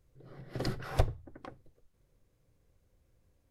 Insert a mug into machine